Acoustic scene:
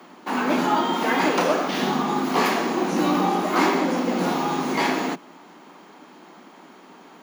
crowded indoor